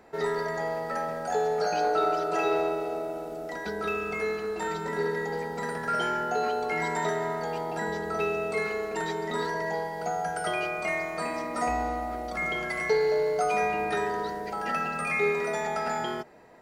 Another melody from Vienna.